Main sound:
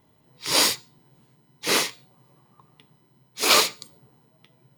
sniff